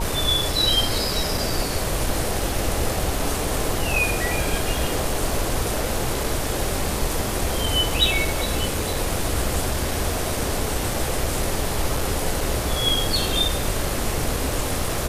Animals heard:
Hermit Thrush, Orange-crowned Warbler